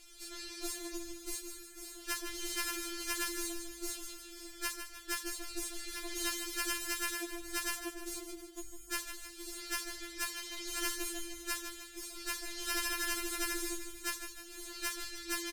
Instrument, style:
drum kit, afrobeat